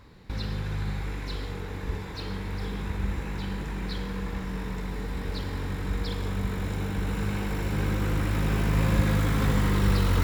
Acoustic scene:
residential area